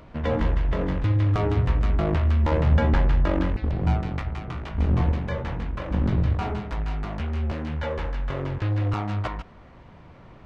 There's a Japanese kodo drum added in there somewhere too.